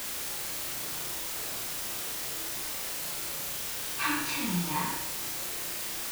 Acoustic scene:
elevator